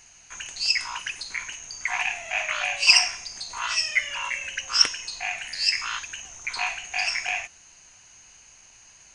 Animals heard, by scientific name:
Boana raniceps, Dendropsophus minutus, Dendropsophus nanus, Leptodactylus podicipinus, Physalaemus albonotatus, Physalaemus cuvieri, Scinax fuscovarius